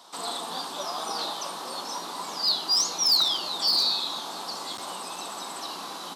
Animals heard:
Rufous-collared Sparrow, Yellow-faced Grassquit